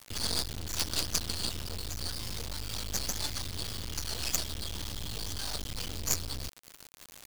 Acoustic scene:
car